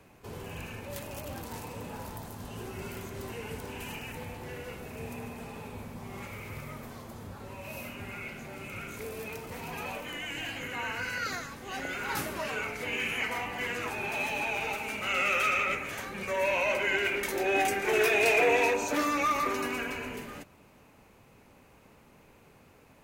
Rice pie machine. Opera music. People talking. Music in the background.
20120212